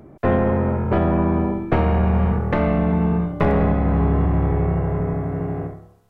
evil entrance chords (good)
Chromatic sequence of inverted minor chords played on a digital piano. Panto villain signifier.